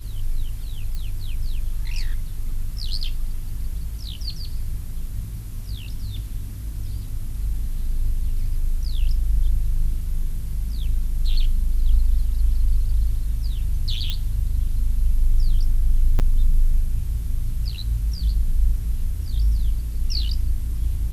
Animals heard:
Eurasian Skylark, Hawaii Amakihi